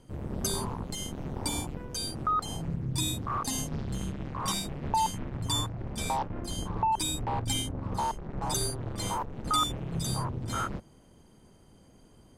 Dial Error
noise, VST, glitch